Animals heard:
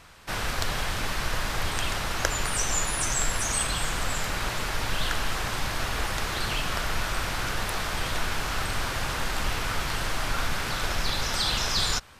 Blackburnian Warbler, Ovenbird, Red-eyed Vireo